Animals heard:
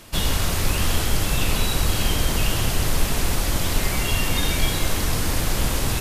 Hermit Thrush, Scarlet Tanager